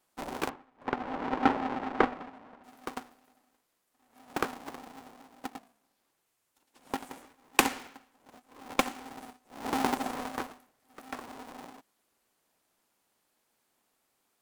Skateboard: Skateboard rolling on tiles, rolling back and forth on floor, rolling fast and slow. Recorded with a Zoom H6 recorder using a stereo(X/Y) microphone. The sound was post-processed in order to enhance sound (subtle compression and EQ).
Skateboard-rolling, Skateboard, Rolling